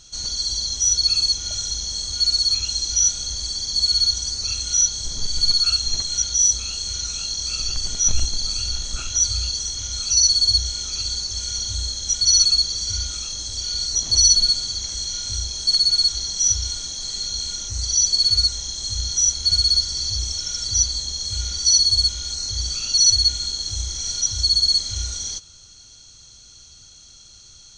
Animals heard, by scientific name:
Boana albomarginata, Scinax alter